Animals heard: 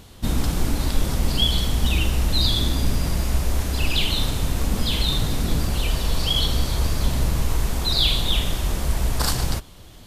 Black-throated Green Warbler, Blue-headed Vireo, Ovenbird